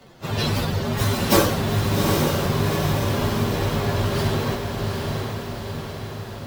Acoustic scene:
cafe